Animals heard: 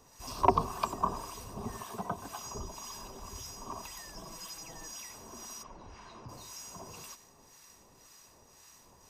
African Emerald Cuckoo